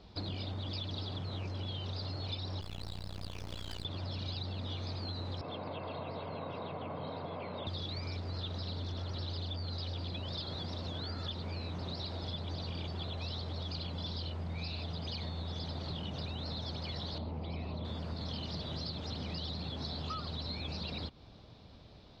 07.Morning-at-Pwll-Caerog
Recording on the Pwll Caerog campsite in the morning, during the summer.
birdsong, field, field-recording, sparrows